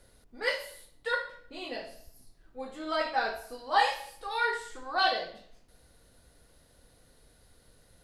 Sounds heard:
female speech and woman speaking, yell, speech, human voice, shout